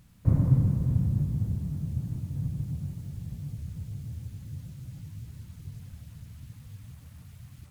Frequency Impact 06
Synthesized using Adobe Audition
frequency, synthesis